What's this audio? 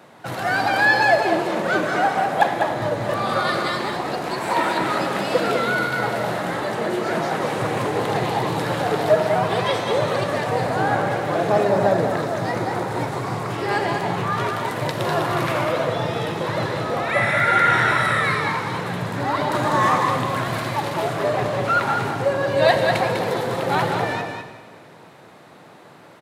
Ambience, Outdoor Public Pool, A
Five minutes of raw audio of the giant 'guitar' pool at Disney's "All Star Music" hotel late in the evening. It was packed with hotel guests both in and out of the pool, several playing with inflatable balls. There isn't as much splashing as one would think, largely due to how packed the area was.
An example of how you might credit is by putting this in the description/credits:
The sound was recorded using a "H1 Zoom recorder" on 8th August 2017.
ambiance, ambience, disney, hotel, outdoor, outside, pool, public, swimming